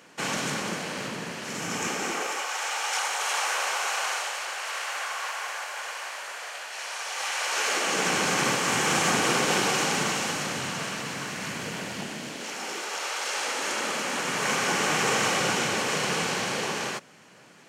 Small ocean waves breaking at the coast of Sant Adria de Besos Catalunya
field-recording, Camera-Sony-HXR-NX5